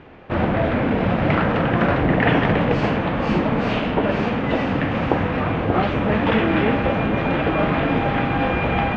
Train station - ambiance - quiet french walla - line for tickets
Early morning in a train station.
Waiting in a line for sanning tickets and access the train platform.
French walla.
people, scan, ambiance, walla, crowd, train, city, atmosphere, field-recording, departure, station, platform, ambient, rail, french, ambience